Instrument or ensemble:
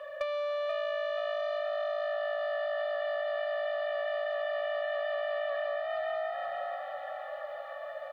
saxello